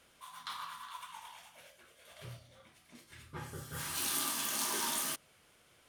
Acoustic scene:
restroom